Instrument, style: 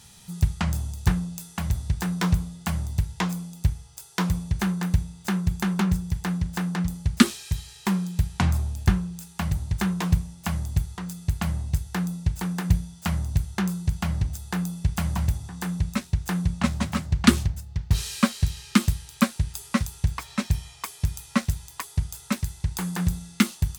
drum kit, jazz